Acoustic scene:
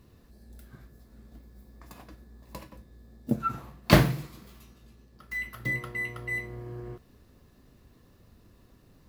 kitchen